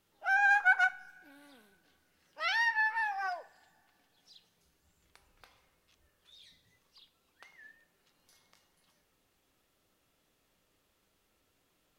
Cockatoo Chatter 01
Recorded with an Rode NTG 2 shotgun and Zoom H2. A chatty cockatoo